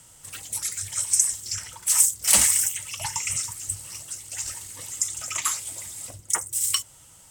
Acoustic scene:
kitchen